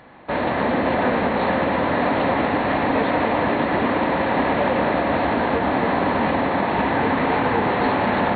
a train trip from évora to lisboa